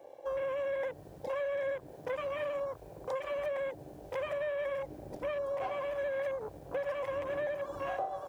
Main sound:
mosquito